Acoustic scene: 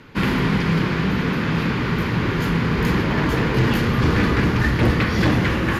subway station